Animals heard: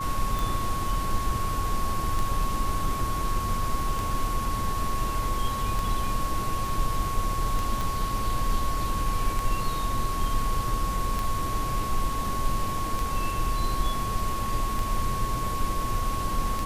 Hermit Thrush, Ovenbird